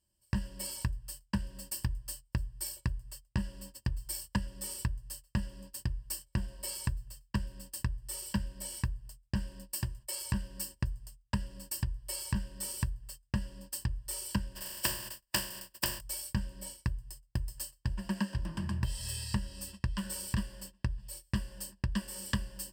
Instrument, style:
drum kit, dance